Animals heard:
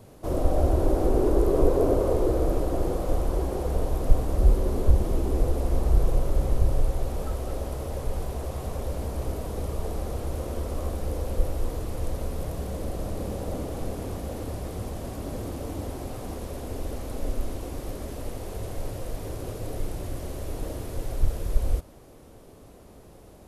Canada Goose